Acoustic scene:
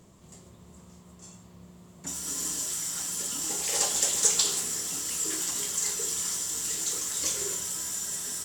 restroom